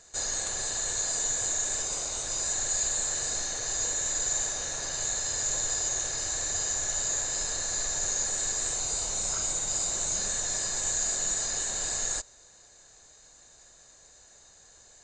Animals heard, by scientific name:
Leptodactylus notoaktites, Phyllomedusa distincta